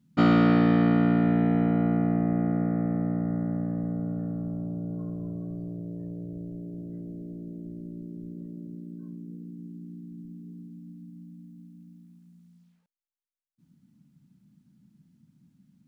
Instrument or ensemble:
harpsichord